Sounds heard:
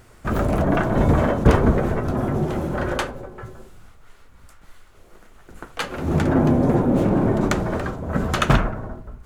sliding door, door, domestic sounds and home sounds